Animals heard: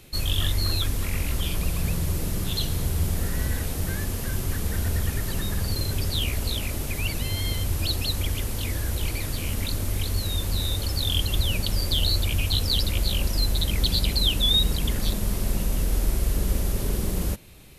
Erckel's Francolin, Eurasian Skylark